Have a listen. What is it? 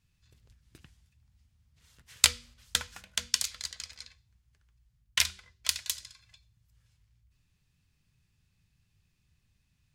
Dropping a small tennis racquet on a concrete floor. Other movements of me picking it up too.
racquet, concrete